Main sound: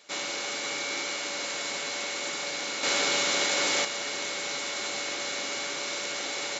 pump